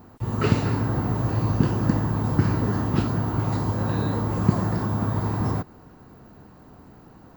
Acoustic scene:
park